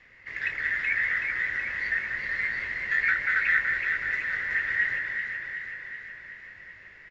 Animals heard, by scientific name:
Boana bischoffi, Boana leptolineata, Sphaenorhynchus surdus